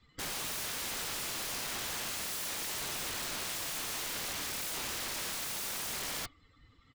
Still random frequency transformed with plugins. This time it's a saw waveform moduled by a sine LFO. Add a little of this and a little of that. Make me thing at a the sound of the rain on a strange planet!
aliens, ambience, artificial, computer, design, digital, electronics, fantasy, FX, machine, noise, robot, science-fiction, sci-fi, space, weird